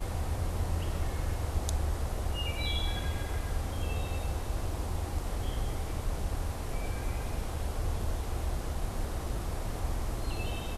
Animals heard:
Wood Thrush